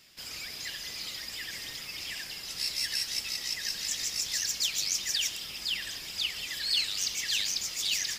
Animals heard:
Black-backed Puffback, Cardinal Woodpecker, Tawny-flanked Prinia